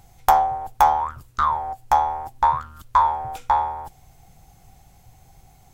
jaw harp
jaw-harp recorded on an Audio technica AT2020 USB
it's the thing Snoopy plays in the bus.
boing, bouncing, cartoon, jaw-harp, spring